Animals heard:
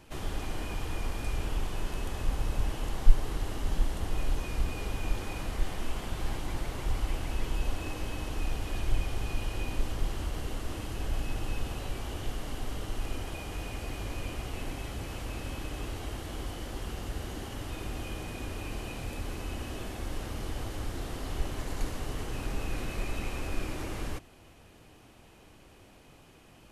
Tufted Titmouse, unidentified bird